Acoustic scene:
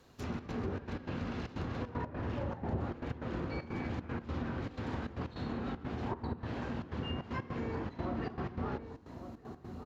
subway station